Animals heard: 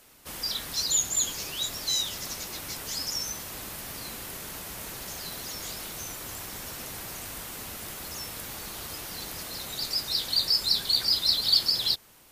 African Gray Flycatcher, Red-faced Crombec